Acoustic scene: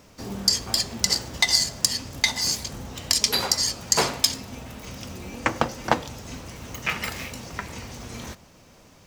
restaurant